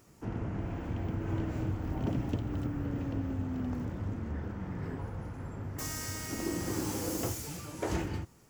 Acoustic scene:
bus